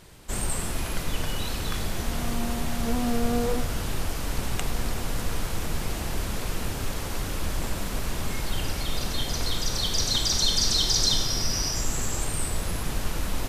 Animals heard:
Blackburnian Warbler, Ovenbird, Swainson's Thrush